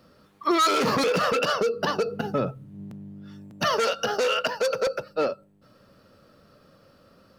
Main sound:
cough